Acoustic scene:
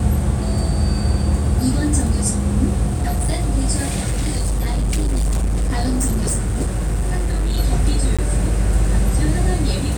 bus